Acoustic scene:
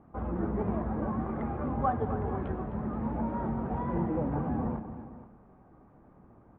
park